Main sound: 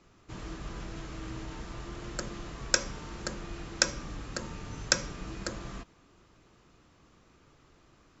valve